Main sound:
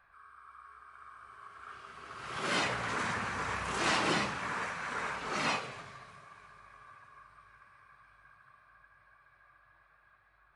train